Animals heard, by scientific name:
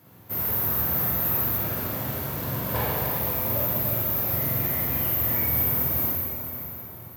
Dimissalna dimissa